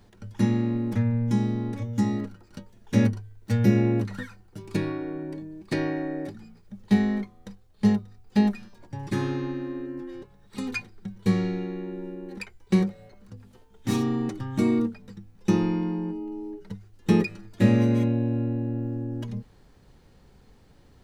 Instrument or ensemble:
acoustic guitar